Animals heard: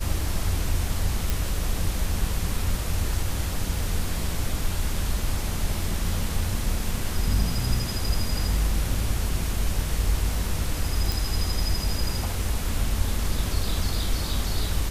Dark-eyed Junco, Ovenbird